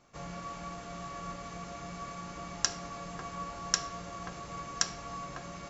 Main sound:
valve